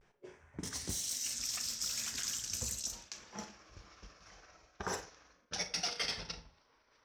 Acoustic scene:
kitchen